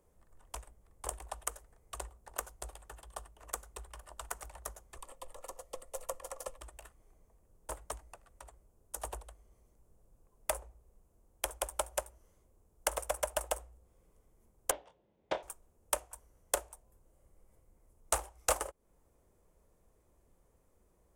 keyboard sounds
The sounds of typing on a plastic computer keyboard that becomes increasingly aggravated until the keyboard is being pounded on and smashed with fists and face, but you can't really hear the difference.
typing, keyboard, pounding, hitting, angry